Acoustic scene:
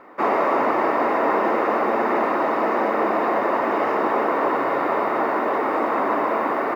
street